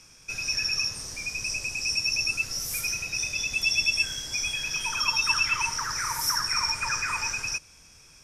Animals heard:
Amazonian Grosbeak, Buff-breasted Wren, Solitary Black Cacique, Thrush-like Wren, White-throated Toucan